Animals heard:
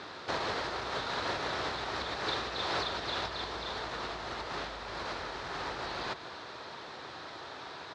Ovenbird